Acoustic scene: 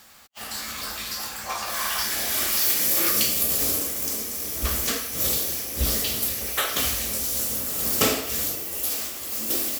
restroom